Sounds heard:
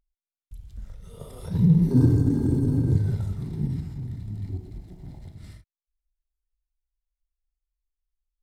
wild animals, animal